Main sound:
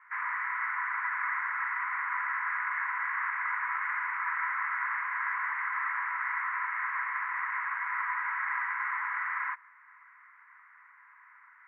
fan